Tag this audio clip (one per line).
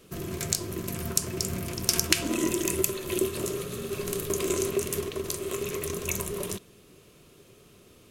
double-bowl-sink
dripping
drops
utility-sink
water